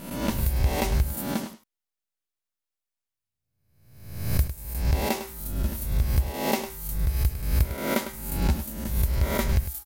funky drum loops.84 bpm
drum loops,funky